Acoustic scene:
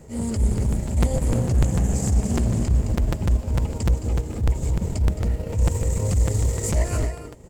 car